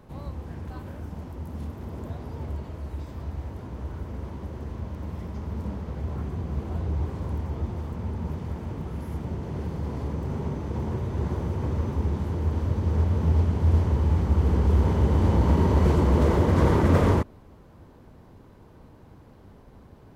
tram rolling near Archivo de Indias, downtown Seville. Recorded with Edirol R09, internal mics
city, tramway, tramcar, rumbling, machine, field-recording